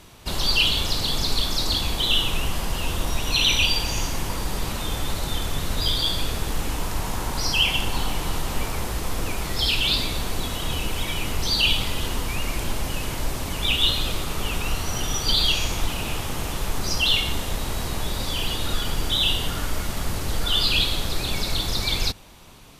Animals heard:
Black-throated Green Warbler, Ovenbird, Red-eyed Vireo, Rose-breasted Grosbeak, Scarlet Tanager, Veery, White-throated Sparrow